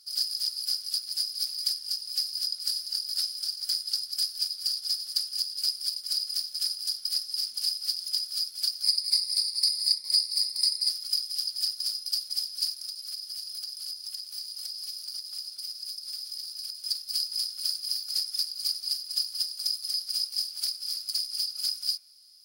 Sleighbells Shaked Phase Corrected 120 bpm 15-4 LUFS
120 bpm adjusted; Stereo (large diaphragm condenser (SCM900) and dynamic (SM58) with slight phase adjustment. 122 120 bpm with tempo embedded with file from Presonus Studio One.
bells, Christmas, holidays, jingle, seasonal, winter